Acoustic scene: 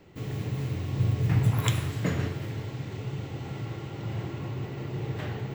elevator